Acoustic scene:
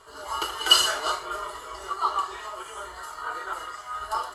crowded indoor